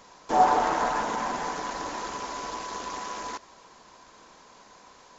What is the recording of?
Other than cutting, slicing-- no effects were applied. A resonant machine sound.
Effect, Effects, Machine, Machinery, Mechanical, Slice, ToiletTrollTube